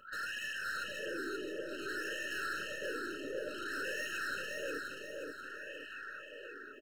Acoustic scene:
subway station